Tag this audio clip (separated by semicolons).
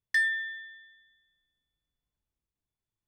gamelan; hit; metal; metallic; metallophone; percussion; percussive